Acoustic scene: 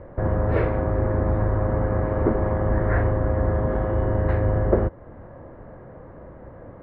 bus